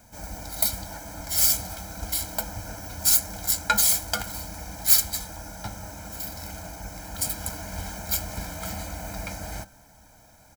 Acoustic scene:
kitchen